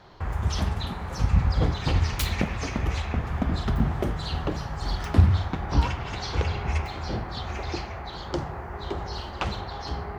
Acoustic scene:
park